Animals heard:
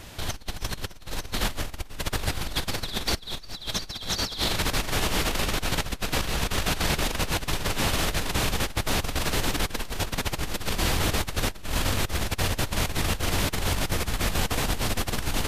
Ovenbird